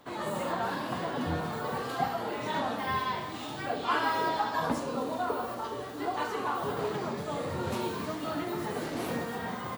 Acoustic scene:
crowded indoor